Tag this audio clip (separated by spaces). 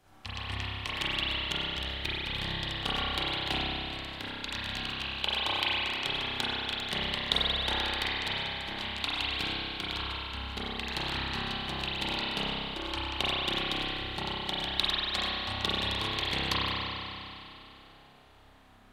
keyboard lofi radioshack